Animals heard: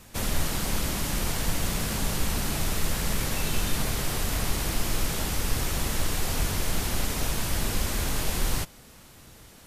Swainson's Thrush